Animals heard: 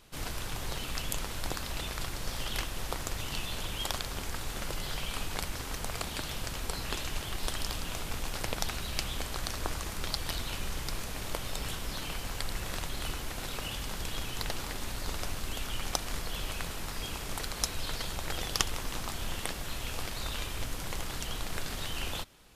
Red-eyed Vireo